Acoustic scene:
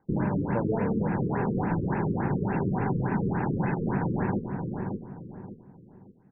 subway